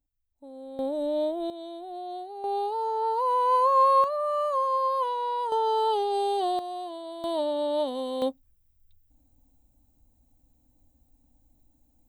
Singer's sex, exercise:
female, scales